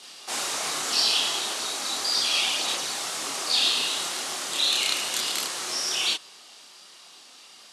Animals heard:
Red-eyed Vireo